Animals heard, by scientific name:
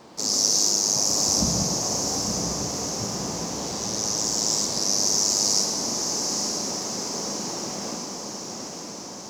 Stenobothrus nigromaculatus